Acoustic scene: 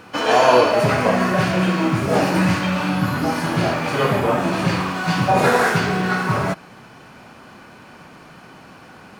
crowded indoor